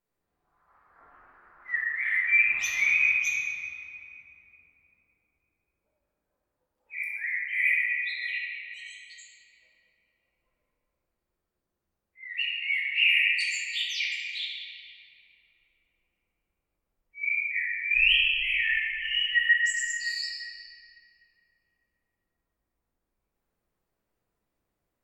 common blackbird 35 songs
Blackbird spring song, H4 recording, denoising with audacity.
Silence between each song, you will find the complete sf2 here:
birdsong, blackbird, H4, nature